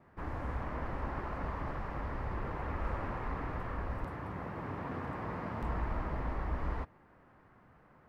ambience pittman 7pm
ambiance of 4 Pittman close, Ingrave, Brentwood, ESSES, CM13 3RR, UK at 7:11pm on 9th Feb 2008. AKG condenser mic outside window!
ambience, night, time, wind